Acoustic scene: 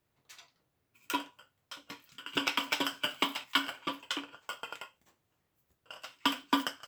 kitchen